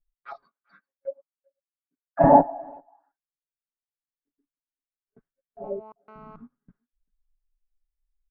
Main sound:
cough